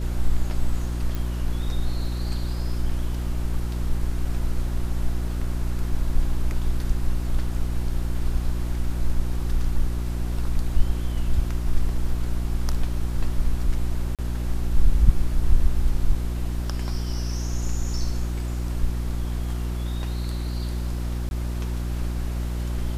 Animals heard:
Black-throated Blue Warbler, Blackburnian Warbler, Northern Parula, Olive-sided Flycatcher